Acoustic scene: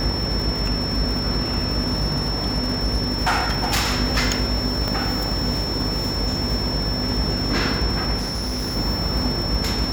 cafe